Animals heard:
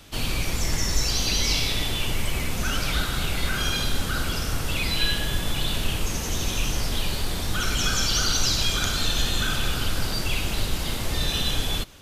American Crow, Black-and-white Warbler, Black-capped Chickadee, Blue Jay, Chestnut-sided Warbler, Red-eyed Vireo, Rose-breasted Grosbeak